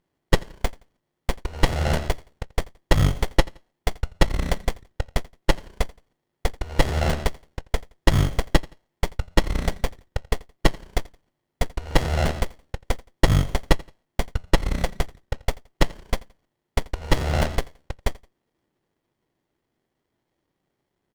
pin glitch3
lo-fi, noise